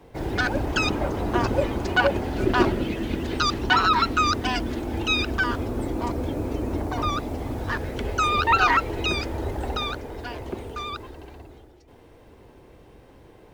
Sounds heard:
fowl, livestock and farm animals and working animals, animal